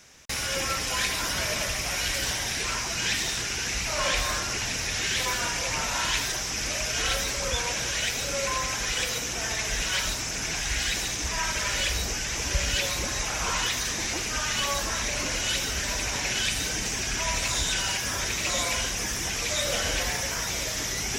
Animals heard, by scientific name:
Meimuna opalifera